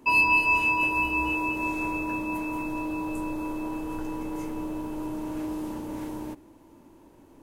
ClassBell Regenboog Sint-Jans-Molenbeek Belgium
Sound of the class bell form 'De Regenboog' school in Sint-Jans-Molenbeek, Brussels, Belgium